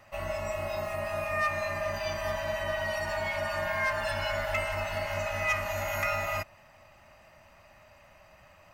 Pad amb 1
Ambient, breakbeat, Dark, Darkwave, Easy, Experimental, Listening, new, Noise, NoiseBient, Noisecore, Psychedelic